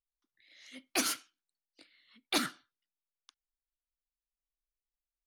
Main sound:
sneeze